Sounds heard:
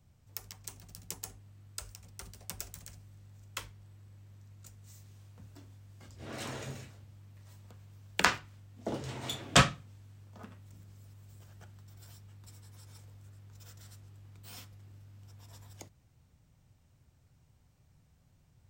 keyboard typing, wardrobe drawer open close